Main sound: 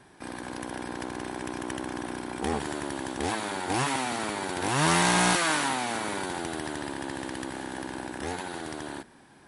chainsaw